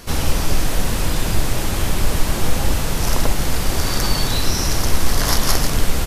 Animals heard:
Black-throated Blue Warbler, Black-throated Green Warbler